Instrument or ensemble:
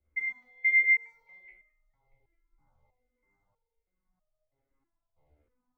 tubular glockenspiel